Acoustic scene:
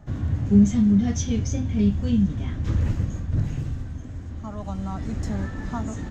bus